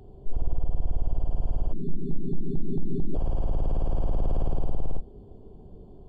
Fx Glitch 5
5, glitch